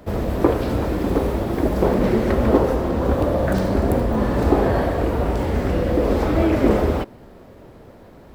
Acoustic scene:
subway station